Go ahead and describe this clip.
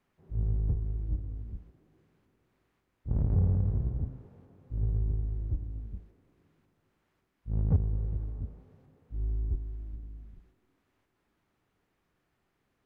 Pulsing rumbling drone sound i made on a my Behringer Model D analog synthesizer synced up with a TD-3, recorded with reverb and delay effects in Ableton Live. Some processing was done later in Adobe Audition to finalize this sound.
Close, drone, oscillator, Movie, Metallic, Noise, Mechanical, Synthetic, LFO, Robot, Machine, Factory, Buzz, Metal, Ambience, Industrial, resonating, modeld, Artificial, Hum, Ambient, Low, Cinematic, Buzzing, pulsing, Ambiance, Machinery, analog